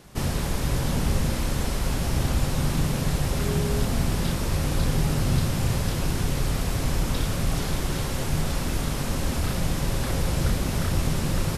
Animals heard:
White-tipped Dove